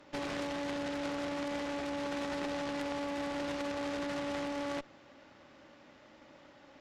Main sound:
fan